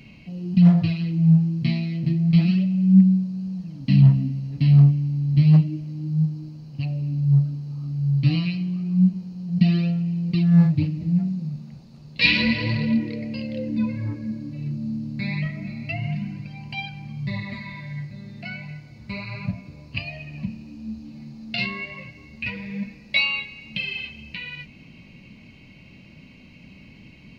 Alex Eliot plays guitar through the amp into the microphone.